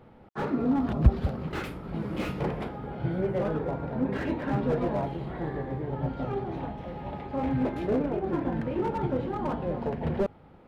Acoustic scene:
cafe